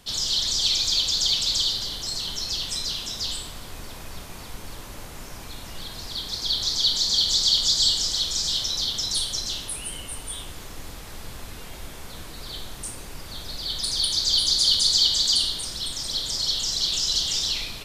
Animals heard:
Ovenbird, Scarlet Tanager, Unknown Mammal